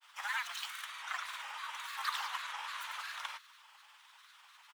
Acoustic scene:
car